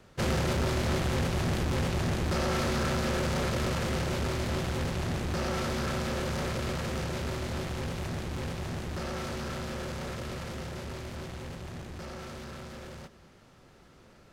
The Most Terrifyingly Traumatic Noise Stockpile to Ever Exist
loud, implosion, blast, noise